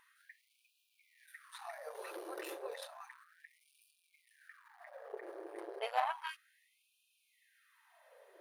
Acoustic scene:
car